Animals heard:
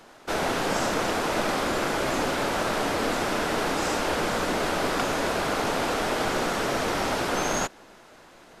Buff-throated Saltator